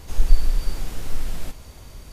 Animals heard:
Black-throated Green Warbler